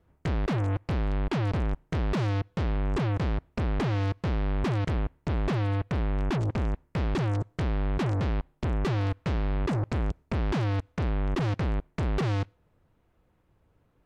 A distorted kick bass drum loop made with M-Audio Venom and analog subtractive synthesis. Only distortion used as effect in the synthesizer.
Recorded with Sony Sound Forge 10.